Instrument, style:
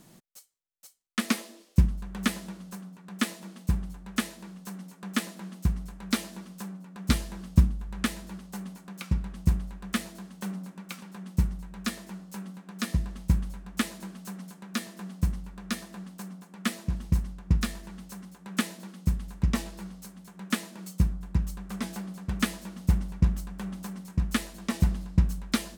drum kit, rock